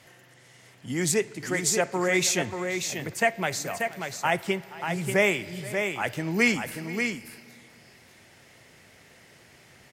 Reverb tail-surround 1
5.1 surround tail from the movie Dead Season, produced by Kurzweil KSP-8.
dead-season, ksp-8, reverb, surround